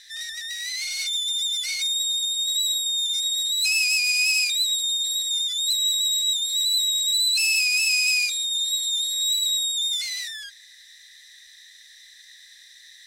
kettle short
My tea kettle's crescendo. Noise removed (I think)
Recorded with AT2020 USB directly to Audacity
boiling, bubbling, hot, kettle, steam, stove, water, whistle